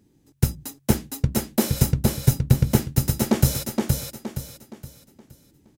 Drum Loop 130 bpm
drums, loop, realistic